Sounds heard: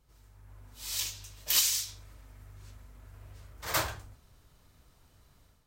window open close